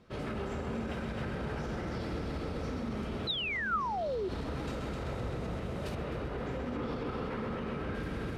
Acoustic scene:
subway station